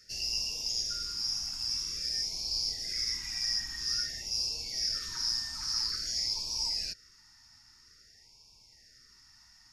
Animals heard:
Amazonian Motmot, Black-faced Antthrush, Gray Antbird, Hauxwell's Thrush, Little Tinamou, Thrush-like Wren, White-throated Toucan